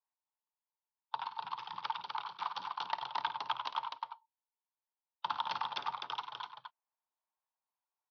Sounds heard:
typing, domestic sounds and home sounds